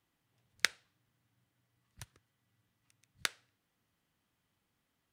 Opening and closing a flip phone twice